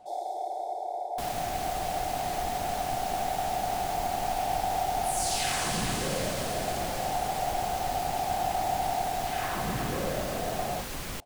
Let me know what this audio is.
Some kind of long space wooshes \ drone style.